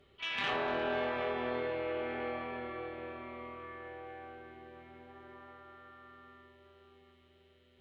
twangy electric guitar 2.16-2.20
guitar clean electric
electric, twangy